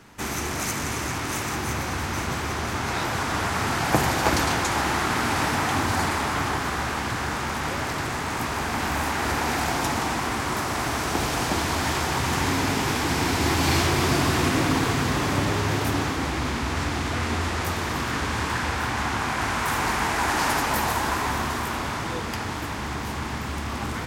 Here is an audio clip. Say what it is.
street quiet side street one way and people NYC, USA
NYC, one, people, quiet, side, street, USA, way